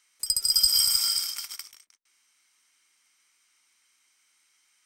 Bag of marbles poured into a small Pyrex bowl. Glassy, granular sound. Close miked with Rode NT-5s in X-Y configuration. Trimmed, DC removed, and normalized to -6 dB.